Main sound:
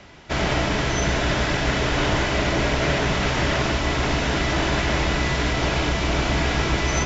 fan